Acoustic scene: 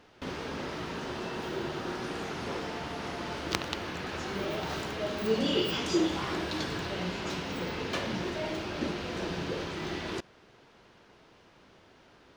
elevator